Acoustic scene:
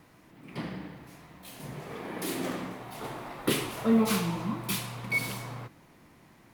elevator